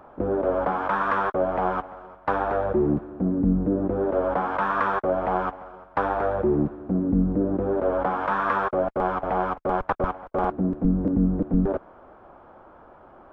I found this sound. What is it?
Some dance type euro pop sound recorded by me at 130bpm.
dance, synth